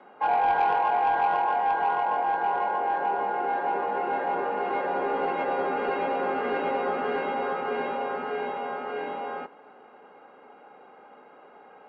Granular processed piano